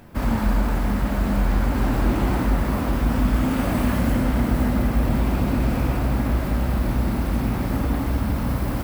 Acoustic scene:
street